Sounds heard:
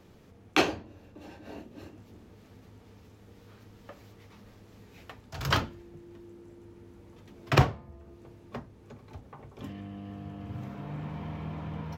cutlery dishes, microwave